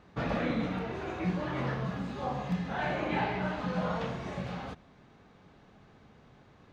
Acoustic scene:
cafe